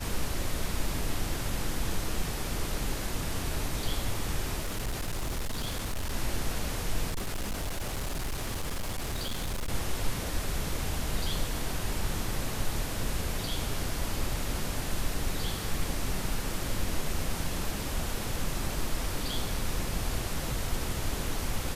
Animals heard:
Yellow-bellied Flycatcher